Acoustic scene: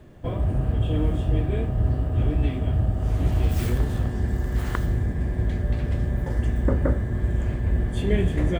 crowded indoor